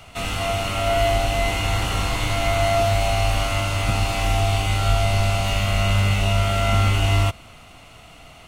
20061030.parking.door.bin
mechanism of a garage door in operation / puerta de garage abriendose